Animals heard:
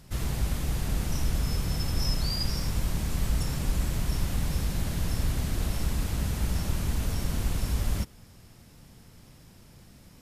Black-throated Green Warbler, Blackburnian Warbler, Red Squirrel